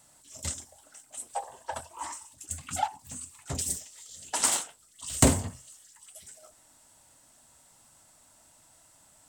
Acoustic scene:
restroom